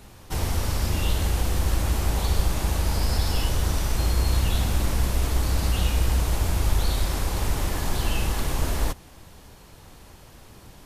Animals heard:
Black-throated Green Warbler, Red-eyed Vireo